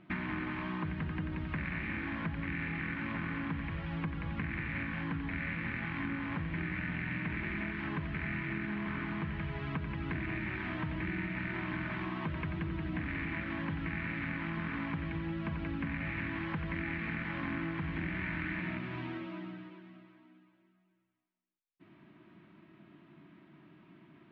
Simple, sad chords with an ambient drum pattern accompanying.
I created this with Logic Pro X and a basic soft synth that come with the software. The drums have some effects from Fabfilter's "Timeless" plugin, and also some distortion, but nothing too fancy.